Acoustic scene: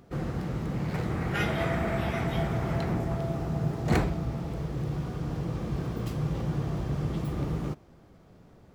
subway